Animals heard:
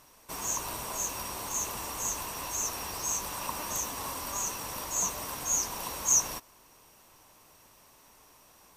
White-eyed Slaty-Flycatcher